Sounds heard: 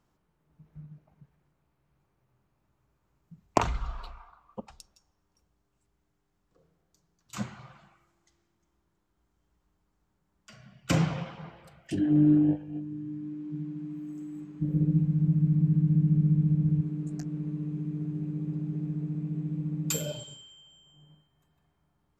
door open close, microwave, window open close